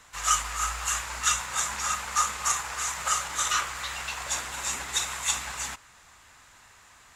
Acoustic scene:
restroom